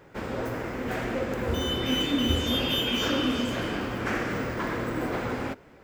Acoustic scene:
subway station